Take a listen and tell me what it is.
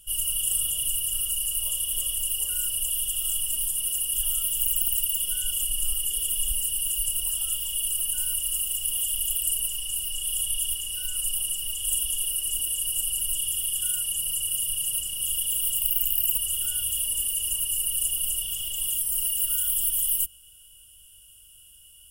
Italien - Sommernacht - Toskana - Grillen
A summernight in Italy. Summer 2013, near Grosseto in Toscana.
Italy, cricket, toscana, chirring, summernight